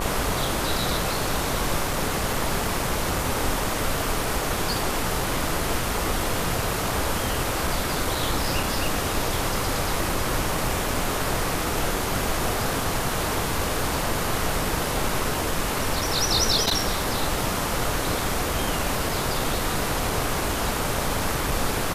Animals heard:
Dusky Flycatcher, Fox Sparrow, Green-tailed Towhee, MacGillivray's Warbler, Olive-sided Flycatcher